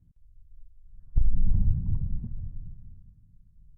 Dinosaur Far off dinosaur step
A simple 'far of dinosaur step' that I created. The 101 Sound Effects Collection.
roar, t-rex, breath, monster, step, dinosaur, creature, stomp, dino, growl